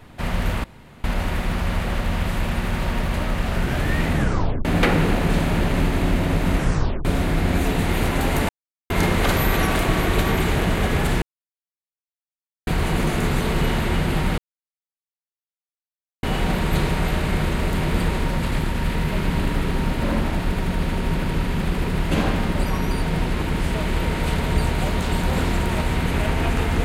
AMB Paris Street Construction Dec 2014 4pm OKM Nagra
Noisy Construction Site in a little street in Paris 18th arr.
OKM Soundman binaural recording
Ambience, City, Construction, Machine, Noise, Paris, Street, Traffic, Truck, Trucks